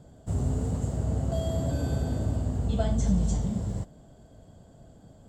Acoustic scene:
bus